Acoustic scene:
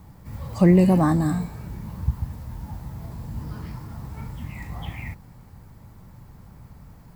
park